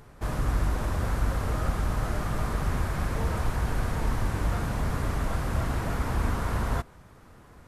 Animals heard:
Canada Goose